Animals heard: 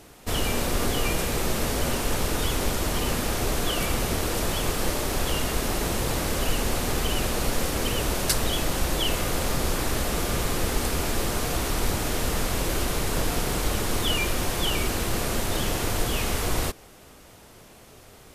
American Robin